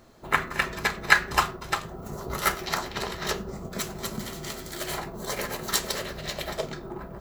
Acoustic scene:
restroom